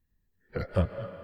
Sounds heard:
laughter, human voice